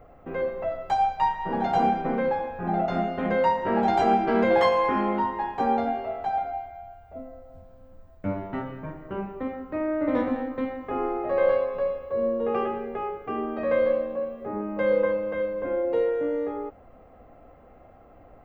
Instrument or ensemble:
solo piano